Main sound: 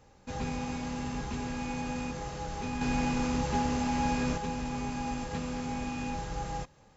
slide rail